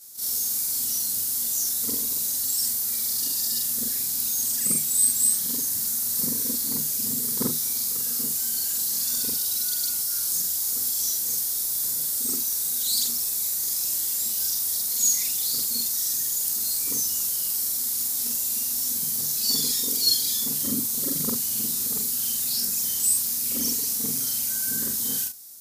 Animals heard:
Red-cheeked Cordonbleu, White-headed Buffalo-Weaver